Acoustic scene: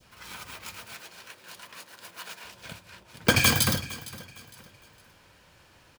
kitchen